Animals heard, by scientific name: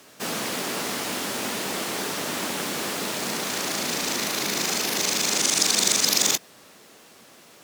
Omocestus haemorrhoidalis